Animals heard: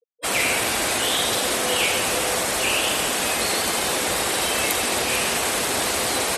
Scarlet Tanager, Wood Thrush